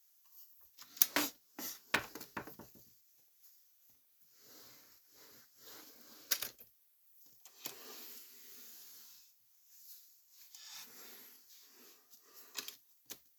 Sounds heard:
wardrobe drawer open close